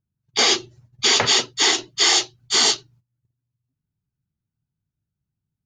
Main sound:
sniff